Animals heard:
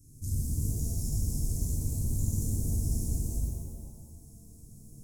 Blue Jay, Red-bellied Woodpecker